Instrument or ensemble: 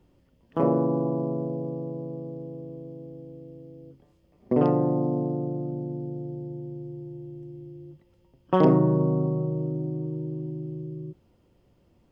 electric guitar